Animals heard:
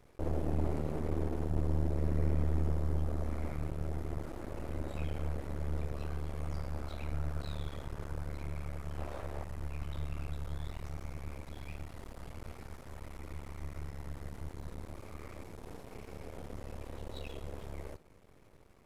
Gray Catbird